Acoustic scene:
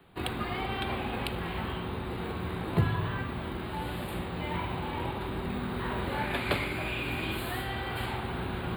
restaurant